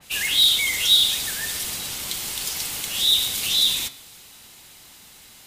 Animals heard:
Black-collared Apalis